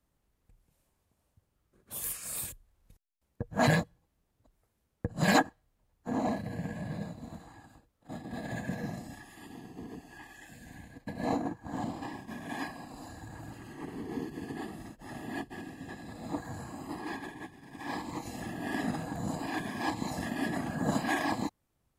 rascando madera 2
a, close-up, madera, rascar, scrap, u, wood